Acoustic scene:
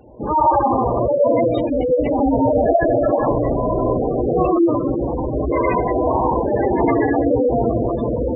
crowded indoor